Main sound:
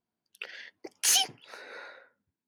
sneeze